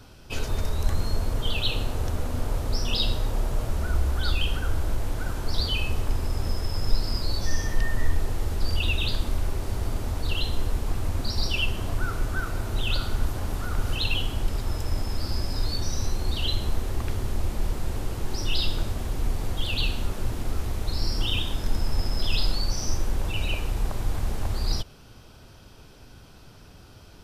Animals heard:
American Crow, Black-throated Green Warbler, Blue Jay, Eastern Wood pewee, Red-eyed Vireo